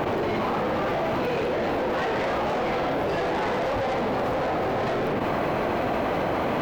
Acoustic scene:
crowded indoor